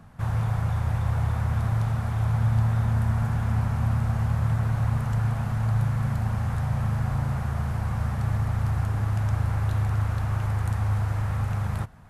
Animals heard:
Northern Cardinal